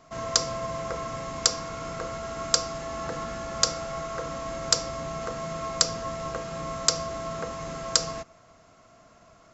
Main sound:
valve